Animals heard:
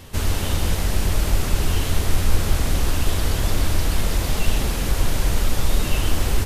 Blue-headed Vireo, Ovenbird